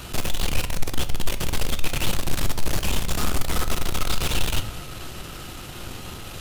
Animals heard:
American Crow, Red-eyed Vireo